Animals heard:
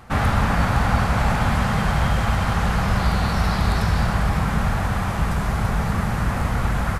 Common Yellowthroat, Song Sparrow